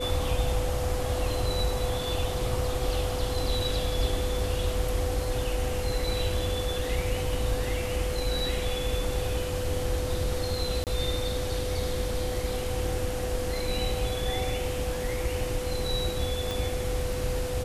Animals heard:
Black-capped Chickadee, Northern Cardinal